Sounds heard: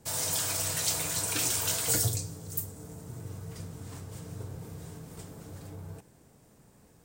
running water